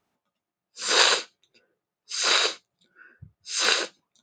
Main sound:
sniff